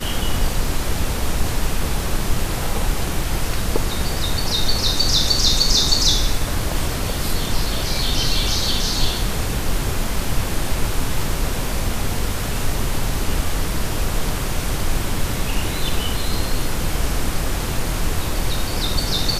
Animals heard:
Ovenbird, Swainson's Thrush